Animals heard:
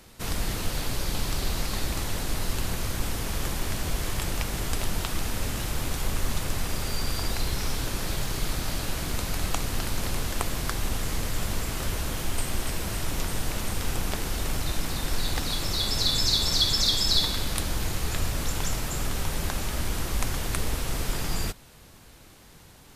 Black-throated Green Warbler, Eastern Chipmunk, Ovenbird